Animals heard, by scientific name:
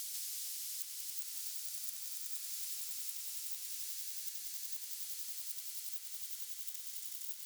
Phaneroptera falcata